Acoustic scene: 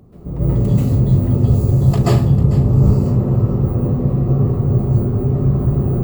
car